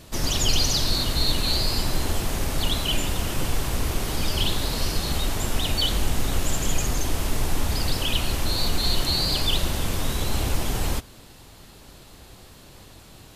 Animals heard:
Black-capped Chickadee, Black-throated Blue Warbler, Chestnut-sided Warbler, Common Yellowthroat, Eastern Wood pewee, Red-eyed Vireo